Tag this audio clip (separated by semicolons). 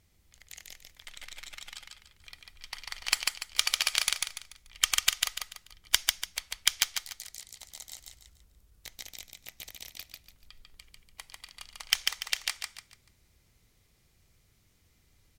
gun; springfield; 45; handgun; pistol; cock; slide; magazine; 1911